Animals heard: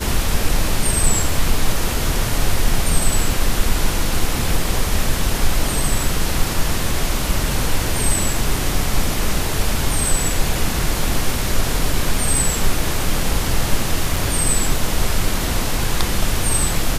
Golden-crowned Kinglet